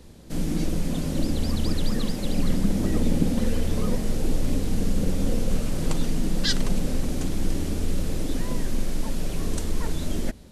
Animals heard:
Hawaii Amakihi